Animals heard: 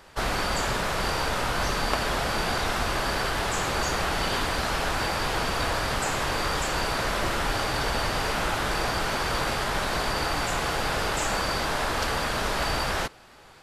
Rufous-capped Warbler